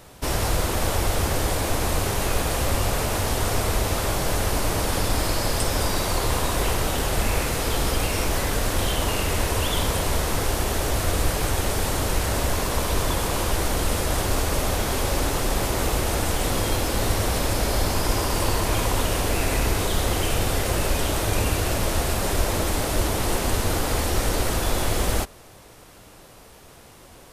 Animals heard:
Orange-crowned Warbler